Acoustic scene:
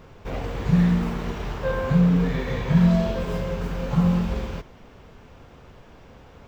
cafe